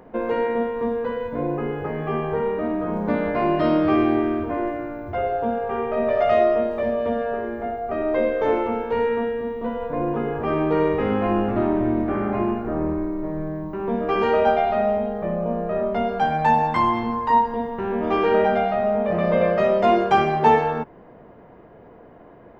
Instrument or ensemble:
solo piano